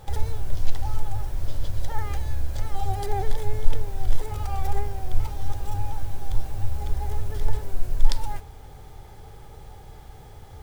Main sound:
mosquito